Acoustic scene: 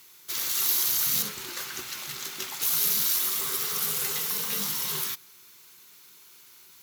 restroom